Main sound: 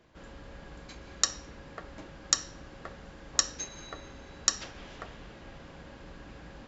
valve